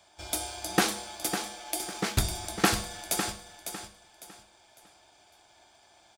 trip hop acoustic drum loop